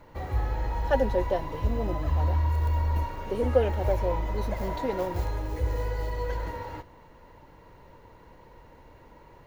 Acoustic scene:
car